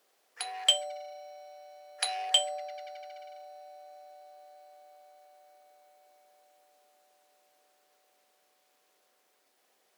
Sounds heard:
doorbell, door, domestic sounds and home sounds, alarm